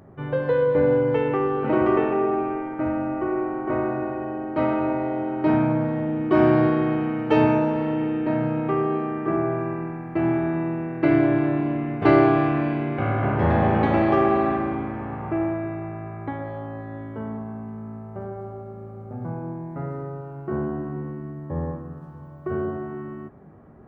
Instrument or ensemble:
solo piano